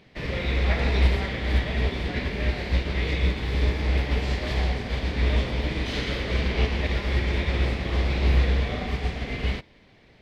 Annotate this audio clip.
metro subway platform light crowd heavy ventilation and hum Montreal, Canada
Canada, Montreal, crowd, heavy, hum, light, metro, platform, subway, ventilation